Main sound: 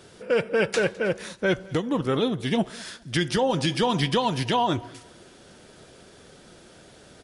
laughter